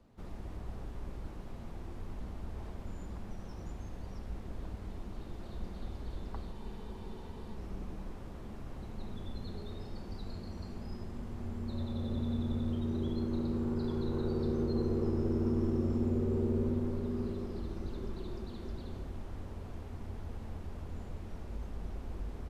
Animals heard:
Brown Creeper, Ovenbird, Winter Wren